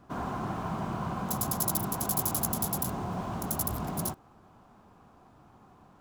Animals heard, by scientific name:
Chorthippus corsicus